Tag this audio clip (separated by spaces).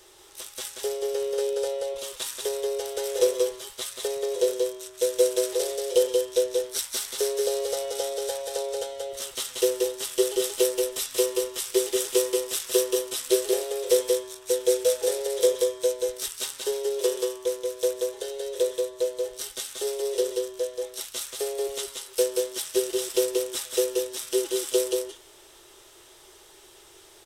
66 67 birmbau capoeira hdp2 music sennheiser tascam